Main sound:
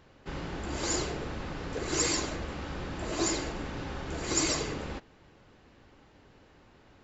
slide rail